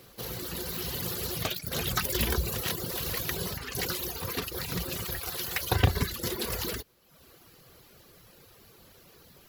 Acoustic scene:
kitchen